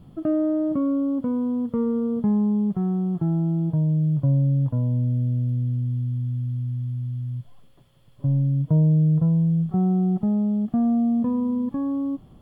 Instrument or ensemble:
electric guitar